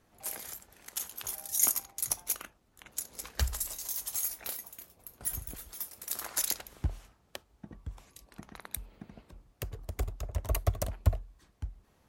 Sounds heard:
keyboard typing, keychain, phone ringing